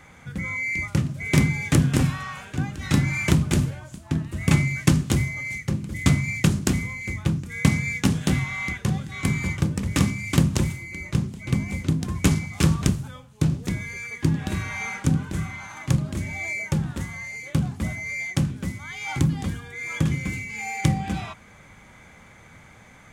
Little snippet of a dance performed for tourists in Swaziland. Annoying whistle, but there's a small portion further in where it shuts up for a bit.